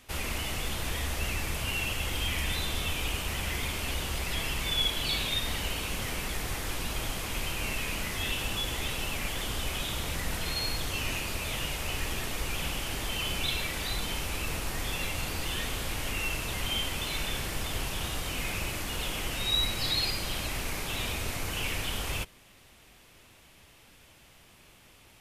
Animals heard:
American Robin, Hermit Thrush